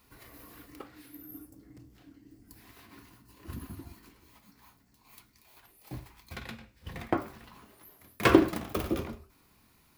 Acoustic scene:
kitchen